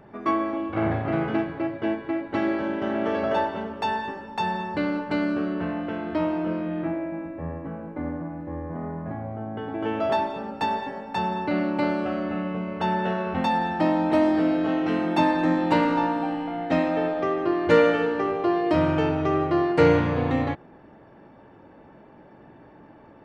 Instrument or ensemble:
solo piano